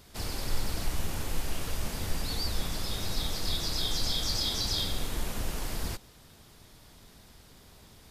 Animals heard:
Dark-eyed Junco, Eastern Wood pewee, Ovenbird